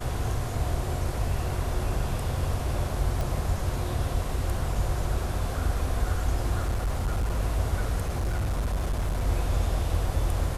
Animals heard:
American Crow